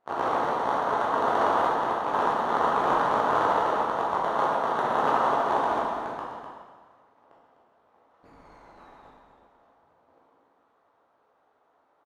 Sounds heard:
fireworks, explosion